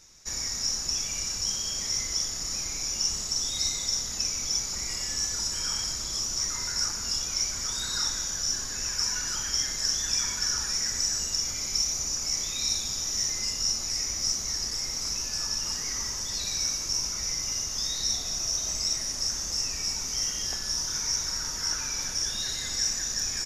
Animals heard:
Buff-throated Woodcreeper, Hauxwell's Thrush, Piratic Flycatcher, Thrush-like Wren